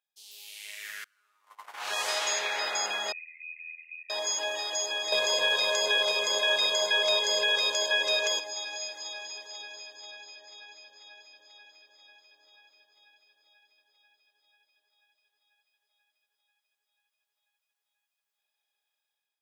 Natty's Ident (80s logo sting)
This is my take on a forum sample request.
Using physical instruments, I've used an old Elka X605 organ to make the bright main dah deh dip sound, and part of the bass. Also deep down, there's the warm choir of a Roland VP-330 hiding down there, to give it that authentic 80s feel. The rest of the sounds were made with a modern digital workstation keyboard.
80s, ident, intro, logo, sting, synth